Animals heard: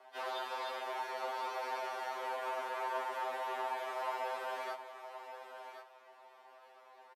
Black-throated Green Warbler, Dark-eyed Junco, Ovenbird